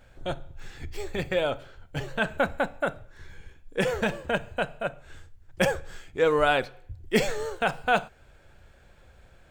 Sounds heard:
laughter, human voice